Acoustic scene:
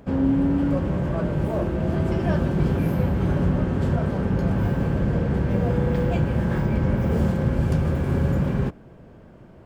subway